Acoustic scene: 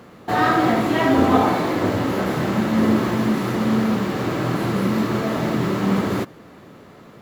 crowded indoor